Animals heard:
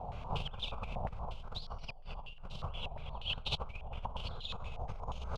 Brown Creeper, Eastern Wood pewee, Red-eyed Vireo, Scarlet Tanager